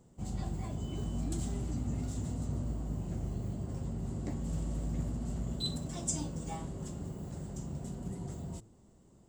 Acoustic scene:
bus